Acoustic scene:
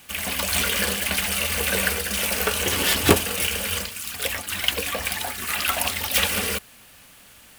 kitchen